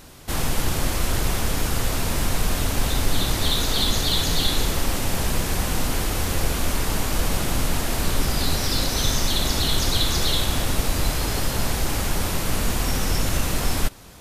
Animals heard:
Black-throated Blue Warbler, Brown Creeper, Ovenbird, Yellow-rumped Warbler